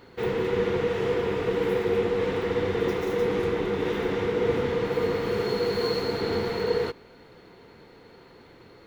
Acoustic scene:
subway